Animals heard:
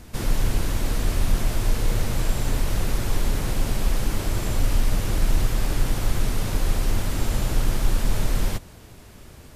Hermit Thrush